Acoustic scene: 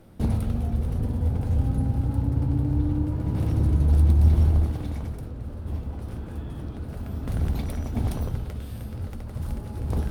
bus